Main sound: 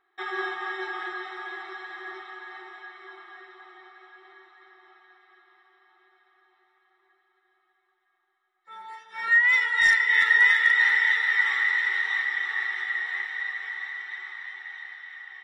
crying